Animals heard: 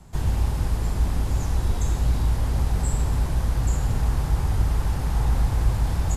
unidentified bird